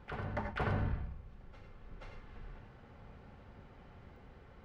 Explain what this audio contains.
garage door shutting
Shutting the door from the house to the garage.
click, wooden